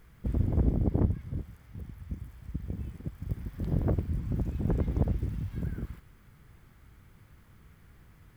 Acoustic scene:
residential area